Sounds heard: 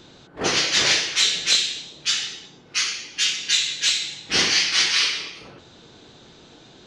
bird, wild animals, animal